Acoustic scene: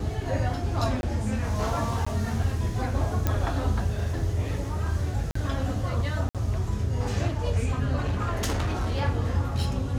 restaurant